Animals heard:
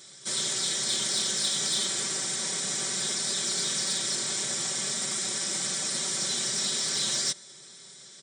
Ovenbird